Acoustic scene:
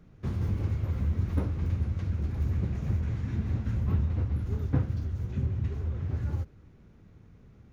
bus